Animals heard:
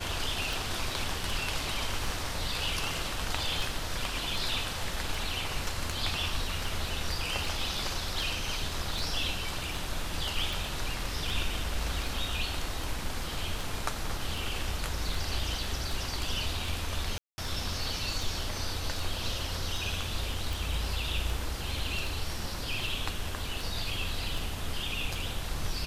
Black-throated Blue Warbler, Indigo Bunting, Ovenbird, Red-eyed Vireo